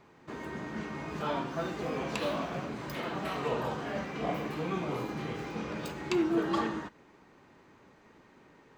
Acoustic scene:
restaurant